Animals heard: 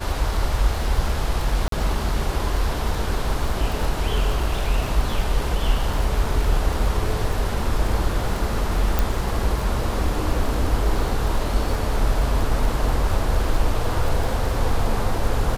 Eastern Wood pewee, Scarlet Tanager